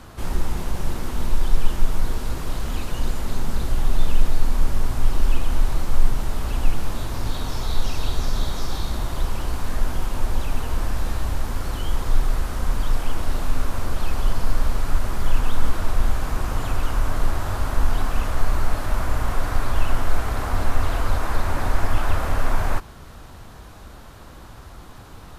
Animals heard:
Blackburnian Warbler, Ovenbird, Red-eyed Vireo